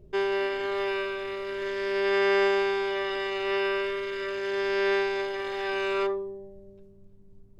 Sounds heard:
bowed string instrument, musical instrument, music